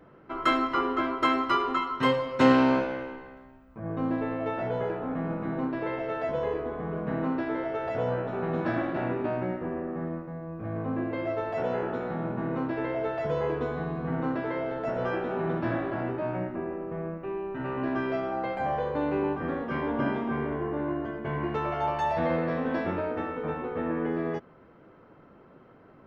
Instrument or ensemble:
solo piano